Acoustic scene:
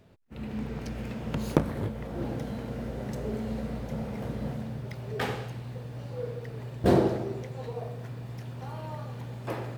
restaurant